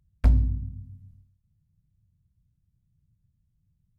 Frame drum oneshot RAW 15
Recording of a simple frame drum I had lying around.
Captured using a Rode NT5 microphone and a Zoom H5 recorder.
Edited in Cubase 6.5
Some of the samples turned out pretty noisy, sorry for that.
deep, drum, drumhit, drum-sample, frame-drum, hit, low, oneshot, perc, raw, recording, sample, simple, world